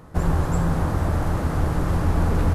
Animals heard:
Black-capped Chickadee